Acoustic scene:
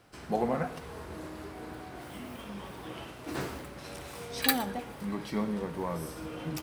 restaurant